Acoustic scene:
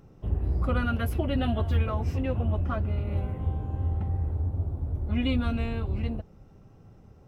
car